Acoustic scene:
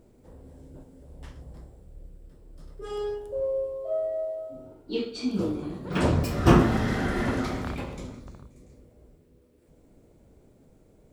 elevator